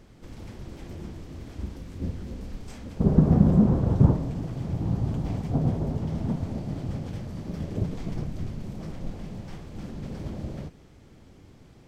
the storm
pelion greece "field recording" forest storm